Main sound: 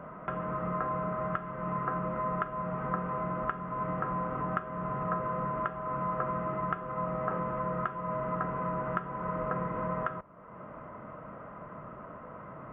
valve